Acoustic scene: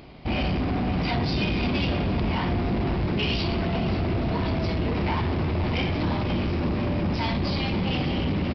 subway